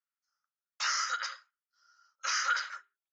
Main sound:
cough